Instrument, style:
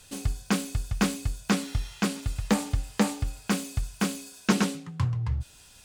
drum kit, rock